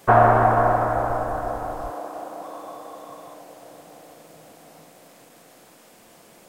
propane tank deep hit 1
Field recording of approximately 500 gallon empty propane tank being struck by a tree branch. Recorded with Zoom H4N recorder. For the most part, sounds in this pack just vary size of branch and velocity of strike.
field-recording, hit, metallic, propane, reverberation, tank, wood